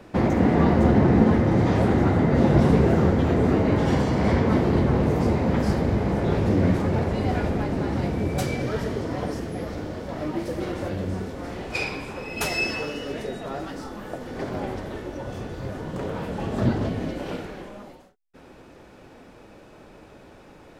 130406 london bakerstreettubestation platform
atmo on a platform of the baker street tube station in london, a train is arriving.
recorded with a zoom h-2, mics set to 90° dispersion.